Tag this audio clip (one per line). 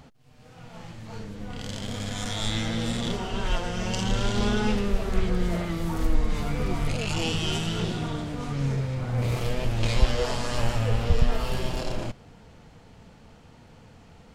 ambience
argentina
circuito-valentin-lauret
cordoba
engine
field-recording
girl
nature
noise
race
racing
sound
talking
voice
zoomh4